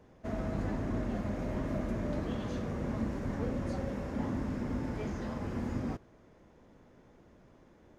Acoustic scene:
subway